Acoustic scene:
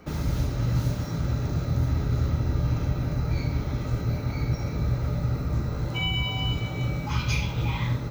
elevator